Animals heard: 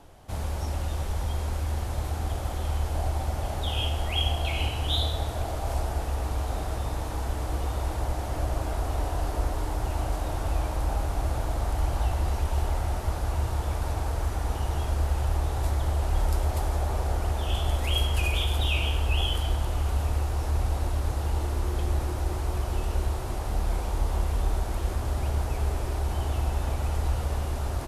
Scarlet Tanager